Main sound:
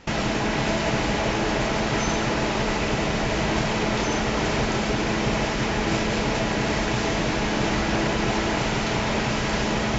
fan